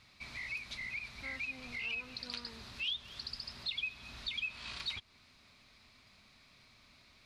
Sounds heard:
bird vocalization and bird call and bird song, bird, wild animals, animal